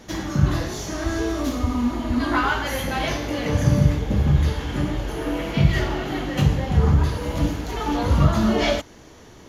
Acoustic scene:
cafe